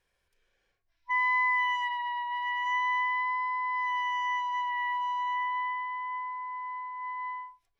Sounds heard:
wind instrument and woodwind instrument, musical instrument, music